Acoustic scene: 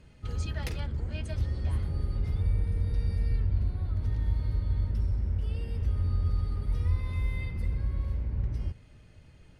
car